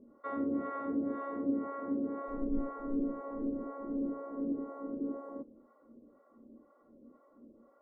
Dflat augment
Another shimmering drone-like loop
disturbed, drone, loop, soft